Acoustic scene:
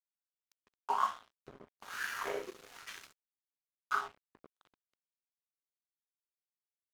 restroom